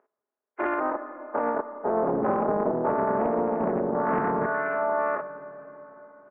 Poly-8 D Phrygian 120
120bpm, D, loop, Phrygian, synth